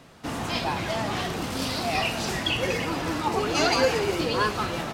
Nanjing Road East to Peoples Square, Shanghai
Recorded while walking from Nanjing Road East to People's Square, Shanghai on a Canon D550.